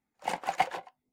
Box-Small-Cardboard-Shaken-Top Off-31
This is the sound of a small cardboard box that has a few odds and ends in it being shaken. In this particular sound the top of the box has been removed giving it a different resonance.
Shook, Cardboard, Jiggled, Box, Shaken, Container